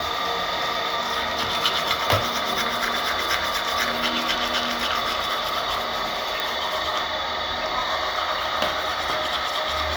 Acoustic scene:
restroom